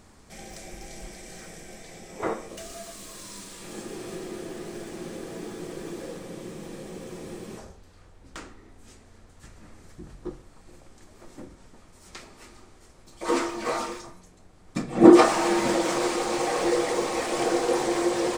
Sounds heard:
cutlery dishes, footsteps, running water, toilet flushing